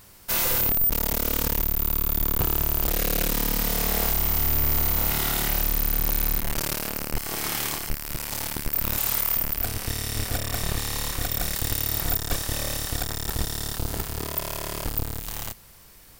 Computer Glitch 4
This sound was made by importing a picture into Audacity. Nothing more needs to be said. Made with Audacity.